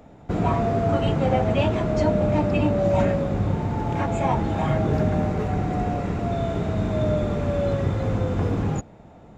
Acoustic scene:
subway